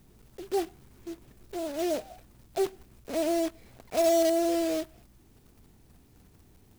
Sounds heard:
speech, human voice